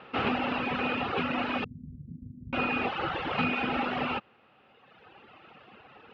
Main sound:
slide rail